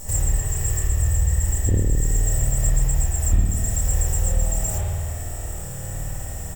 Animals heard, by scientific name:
Neocurtilla hexadactyla